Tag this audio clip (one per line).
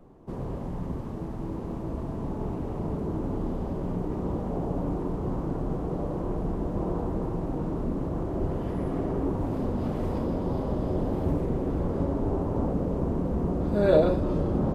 street-noise
engine
human
body
noise
field-recording
household
airplane
street
nature
bed
breath
traffic